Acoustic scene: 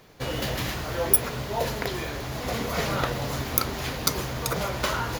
restaurant